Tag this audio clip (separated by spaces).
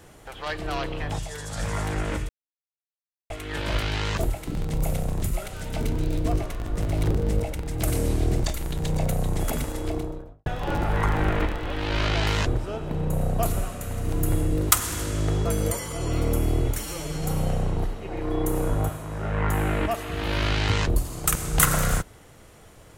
mix synth Collage